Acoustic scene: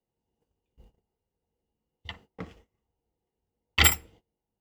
kitchen